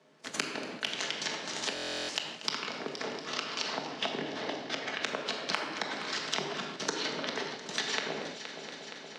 Recorded CandyWrapper02
Opening up some candy from the wrapper.
candy, wrapper